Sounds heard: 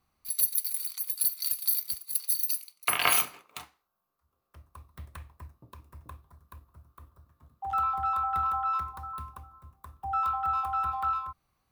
keyboard typing, keychain, phone ringing